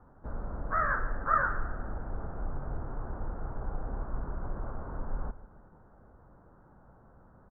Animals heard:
American Crow, Black-and-white Warbler, Ovenbird, Red-eyed Vireo